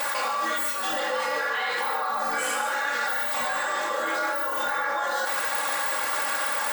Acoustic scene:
crowded indoor